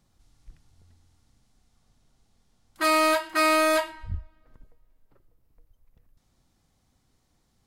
air horn close and loud
up close air horn of truck
loud, truckair-horn, close